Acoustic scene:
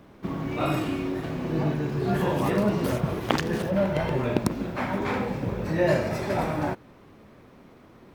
crowded indoor